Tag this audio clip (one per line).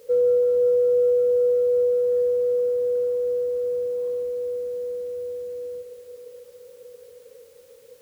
bong
ping
bell-tone
ding
bell-set
bells
bell
dong